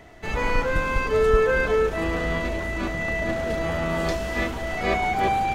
An Italian street performer playing the accordion. Various street noise in the background.